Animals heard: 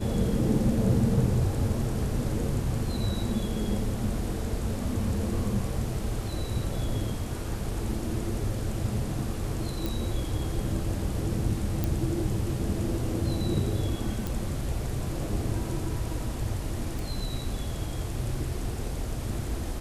Black-capped Chickadee